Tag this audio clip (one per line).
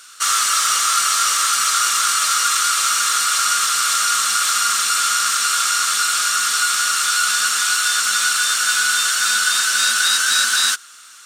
AmbientPsychedelic
ExperimentalDark
Noise